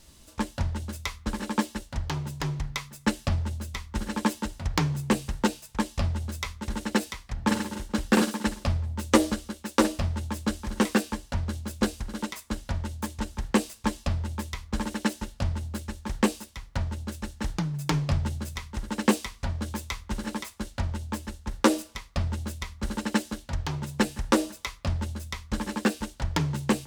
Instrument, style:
drum kit, latin